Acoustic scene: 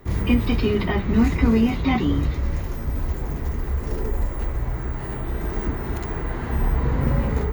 bus